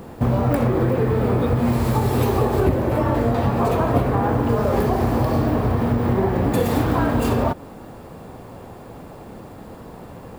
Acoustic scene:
cafe